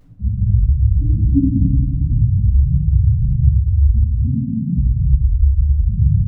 20160724 loud cloud
Decent thunder from near by lightning strike
clap, lightning, rain, storm, thunder, thunderstorm, weather